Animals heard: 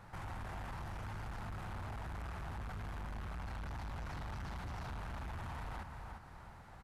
Ovenbird